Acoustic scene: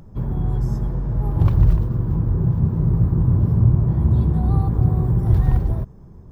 car